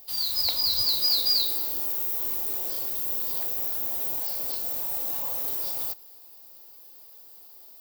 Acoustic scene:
park